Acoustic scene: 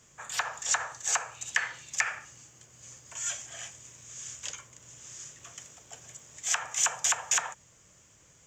kitchen